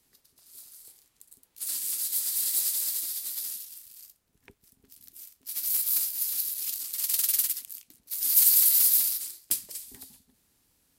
Strange rattle
This is my rattle which I got when I was a child, in the party for kids. It is a nice souvenir of this times. It was recorded in a small room with Zoom H2N (XY).